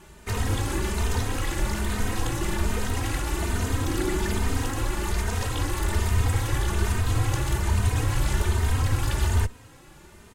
This is a recording of a small stream flowing through a culvert. This is in a wooded area near a busy interstate highway. The recording is stereo, made using the "T" microphone that comes with the M-Audio Micro Track recorder.
ambience, field-recording, water